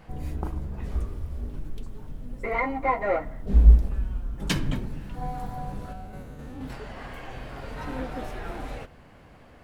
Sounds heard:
sliding door, door, domestic sounds and home sounds